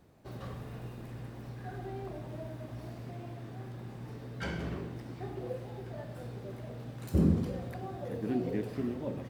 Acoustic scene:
restaurant